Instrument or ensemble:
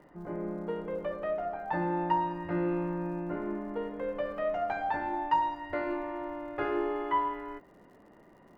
solo piano